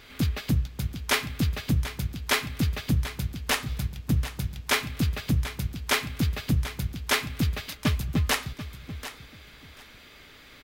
The beat I already uploaded:
But sequenced in the same way as the track where I used it:
It includes the funky drummer breakbeat, originally made by Clyde Stubblefield for James Brown.